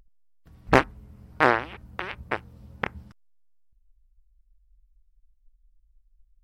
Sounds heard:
fart